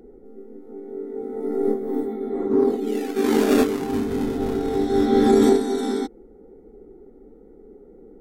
Hells Bells - 06
Bells echoing in the dark recesses of a sticky ear cavern.
granular, discordant, distorted, hells, grain, chimes, dissonant